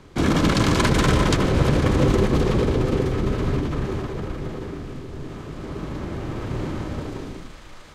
Recorded using two RODE NT1-As, spaced out by about half a meter, pointing at opposite windows.